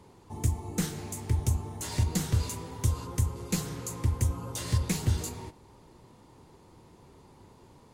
I took a chord and placed it in many different note patterns and it seemed like this was the best way to keep it sounding indifferent when you change the note its in.
175-bpm, beat, chill, dance, drum, drumloop, drum-n-bass, pad, phase, progression